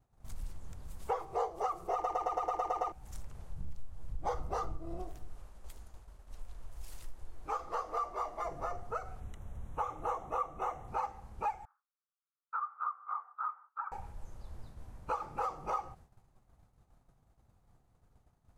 An insisting and annoying dog recorded in a forrest in Aarhus. Recorded both close and from a distant.